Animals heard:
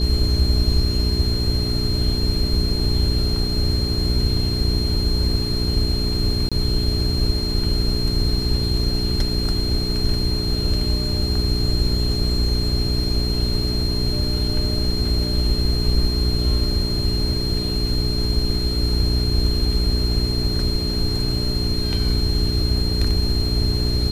Black-and-white Warbler, Blue Jay, Red-eyed Vireo